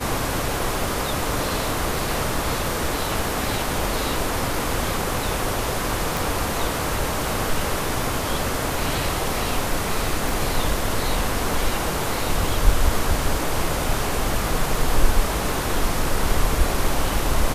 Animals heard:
Steller's Jay